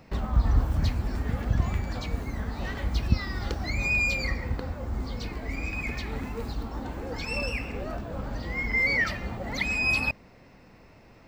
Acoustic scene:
park